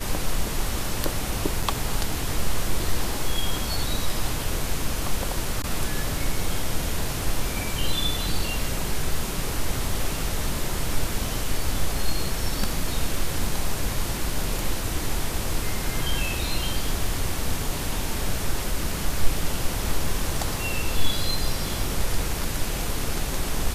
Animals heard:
Hermit Thrush